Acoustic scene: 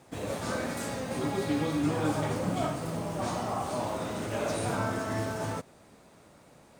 cafe